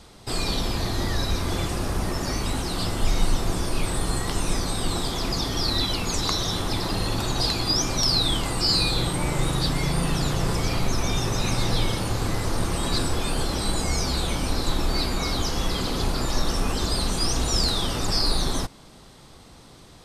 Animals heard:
Rufous-collared Sparrow